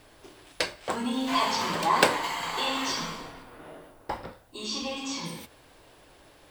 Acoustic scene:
elevator